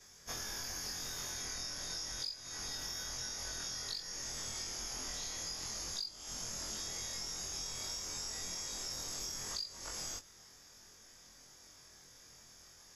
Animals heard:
Amazonian Motmot, Black-faced Antthrush, Blue-crowned Trogon, Hauxwell's Thrush, Long-billed Woodcreeper